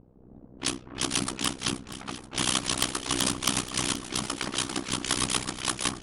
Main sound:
bell